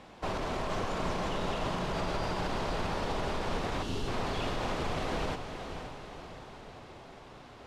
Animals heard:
Black-throated Green Warbler, Blackburnian Warbler, Red-eyed Vireo